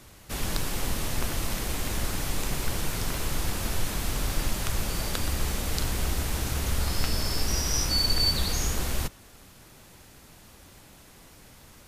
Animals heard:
Black-throated Green Warbler